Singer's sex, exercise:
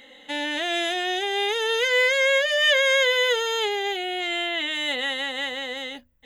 female, scales